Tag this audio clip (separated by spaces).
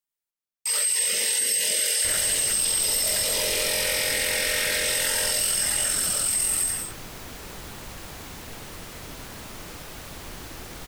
construction harsh